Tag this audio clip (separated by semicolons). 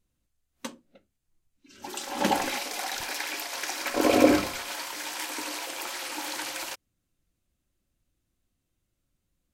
wash; water